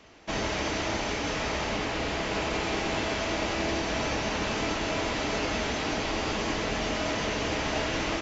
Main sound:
fan